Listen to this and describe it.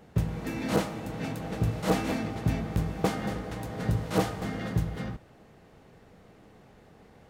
Real-Reggea Dub Loop 2
ragga, reggae